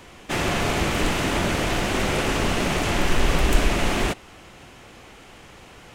Field recording from Oslo Central Train station 22nd June 2008. Using Zoom H4 recorder with medium gain. On a platform, heavy rain, Local train departs.
atmosphere, norway, norwegian, train, train-station